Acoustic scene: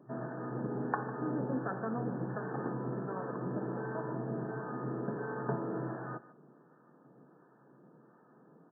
cafe